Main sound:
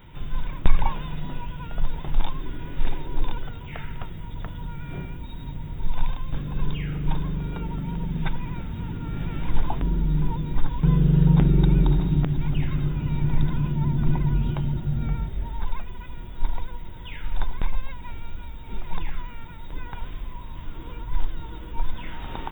mosquito